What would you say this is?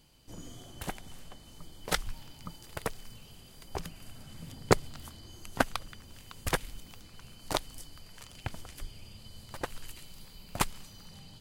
Footsteps in Nature
Feet, steps, foot, shoe, walking, running, footsteps, walk, leaves, step, horse, nature